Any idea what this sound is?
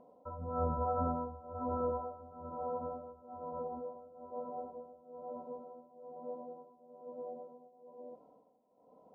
KFA19 100BPM
A collection of pads and atmospheres created with an H4N Zoom Recorder and Ableton Live